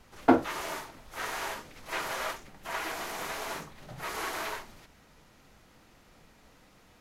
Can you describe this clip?
goats milking in plastic bucket
Farmer milking a goat by hand. Bucket is half-full of milk. Goats and bucket stands on a wooden platform.
bucket, chevre, full, Goat, lait, Milking, plastic, plastique, plein, seau, traite